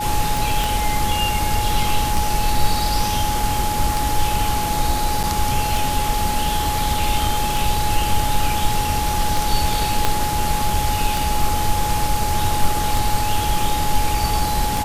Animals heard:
Black-throated Blue Warbler, Hermit Thrush, Red-eyed Vireo, Scarlet Tanager